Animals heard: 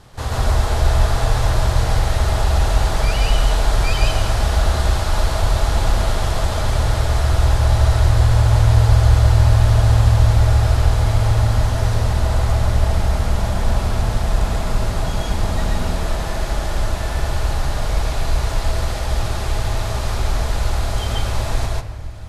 Blue Jay